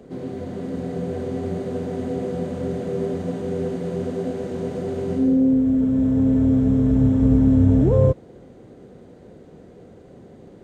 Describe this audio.
Rogue Planet (mystery ambient)
Pure pad-driven ambient score for extraterrestrial sights and wonders
dark, space, drone, underscore, suspense, atmosphere, ambient, downtempo, instrumental, sci-fi, pad, mysterious, mystery, chillout, soundtrack, music, atmospheric, cinematic, ambience, relaxing